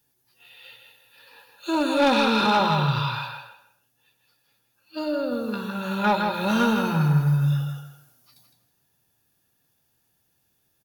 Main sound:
sigh